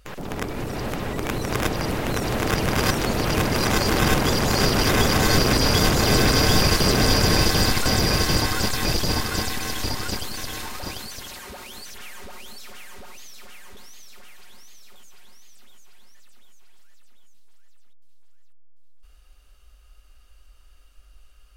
Noisy Thing
All these sounds were synthesized out of white noise being put through many, many plugins and filters.
noise, hi-fi, minimal, minimalistic, silence, fx, experimental